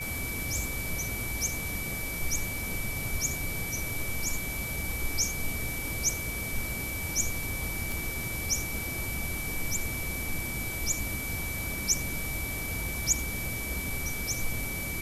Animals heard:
White-crowned Sparrow